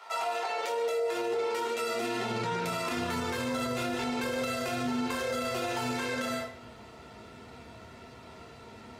key loop 135
electronic, loop, riff, synth, hook